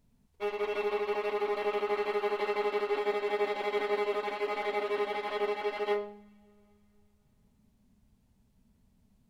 violin tremolo G#2
tremolo, violin